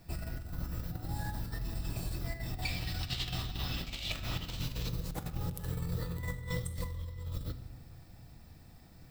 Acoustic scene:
car